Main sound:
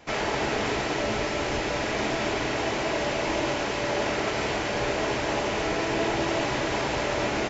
fan